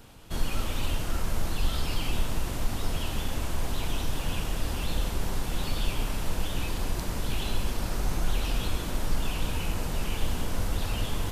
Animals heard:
Red-eyed Vireo